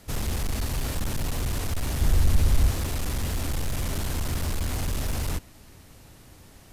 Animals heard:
Black-throated Green Warbler